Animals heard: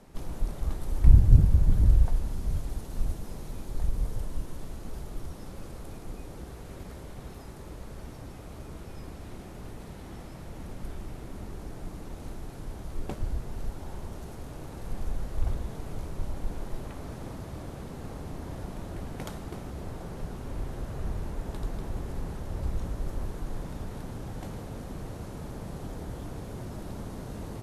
Red-winged Blackbird